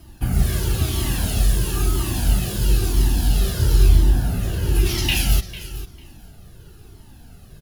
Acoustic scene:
restroom